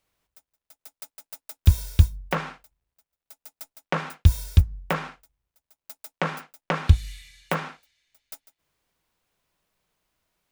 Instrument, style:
drum kit, hiphop